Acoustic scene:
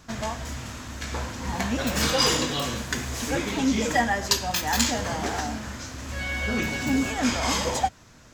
restaurant